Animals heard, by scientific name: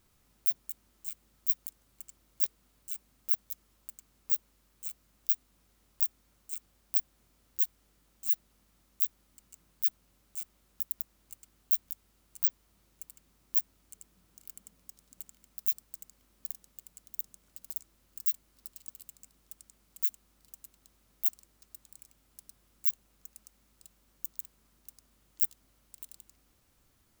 Phaneroptera falcata